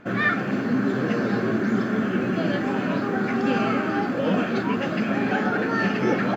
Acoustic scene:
residential area